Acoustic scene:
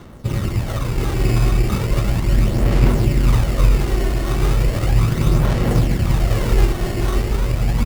elevator